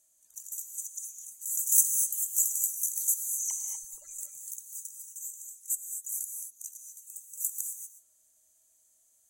jangly ode
jingling keys while blowing into a bottle
harmonics, metal-keys